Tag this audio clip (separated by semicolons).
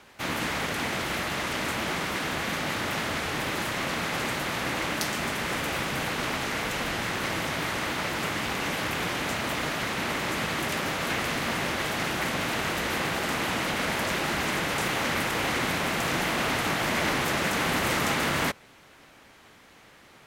splatter; field-recording; thunder; water; stereo; wet; atmosphere; drops; weather; rain